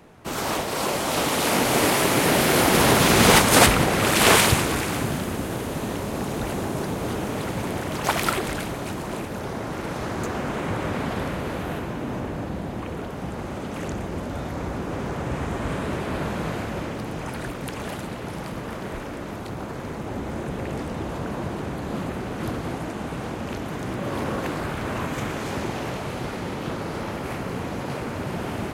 ocean waves surround me
I was standing in the ocean during the recording
ZoomH2N
Name me if You use it:
Tamás Bohács